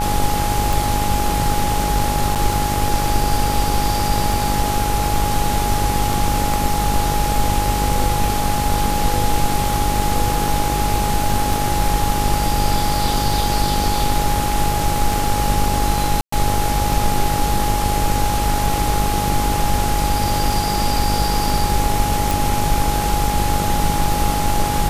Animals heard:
Black-throated Green Warbler, Dark-eyed Junco, Ovenbird